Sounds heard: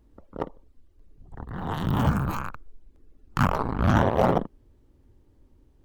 zipper (clothing), domestic sounds and home sounds